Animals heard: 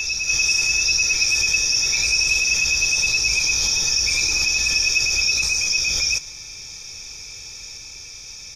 Purple-throated Fruitcrow